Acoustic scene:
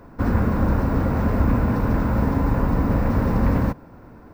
bus